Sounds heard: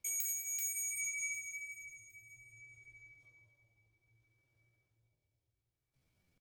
bell, doorbell, door, domestic sounds and home sounds, alarm